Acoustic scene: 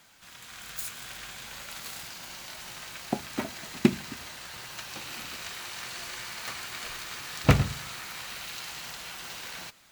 kitchen